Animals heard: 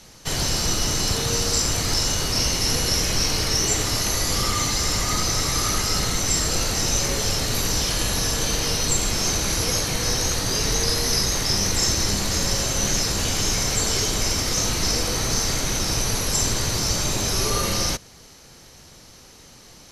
Cinnamon-throated Woodcreeper, Undulated Tinamou